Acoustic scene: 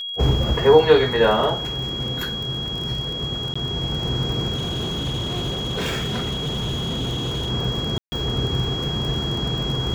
subway